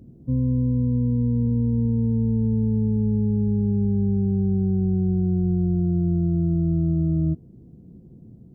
continuous glide JC Risset
Sound originally created by Jean-Claude Risset to create an auditory illusion of an endless glissendo from high to low.